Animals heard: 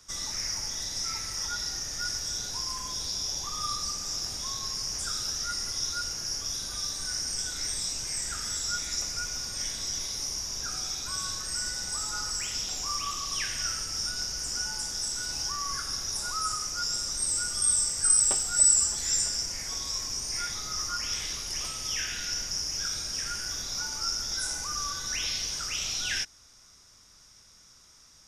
Black-faced Antthrush, Collared Trogon, Gray Antbird, Hauxwell's Thrush, Screaming Piha, White-throated Toucan, unidentified bird